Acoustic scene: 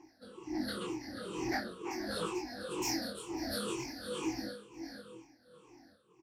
cafe